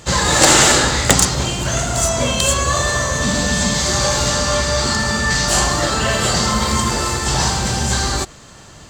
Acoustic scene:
restaurant